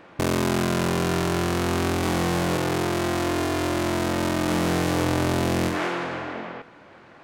SemiQ leads 19.
This sound belongs to a mini pack sounds could be used for rave or nuerofunk genres